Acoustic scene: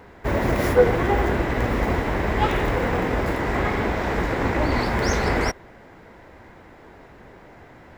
park